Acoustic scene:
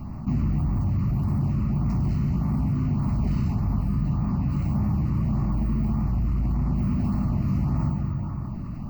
bus